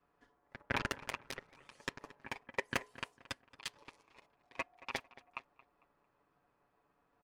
En Drink Crushed
Crushing a tall energy drink cans slowly by hand.